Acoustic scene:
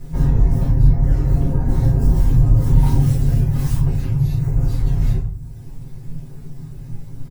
car